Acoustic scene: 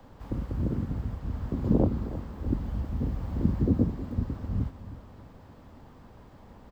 residential area